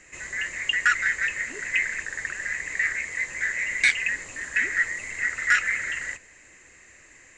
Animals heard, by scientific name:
Boana bischoffi, Leptodactylus latrans, Sphaenorhynchus surdus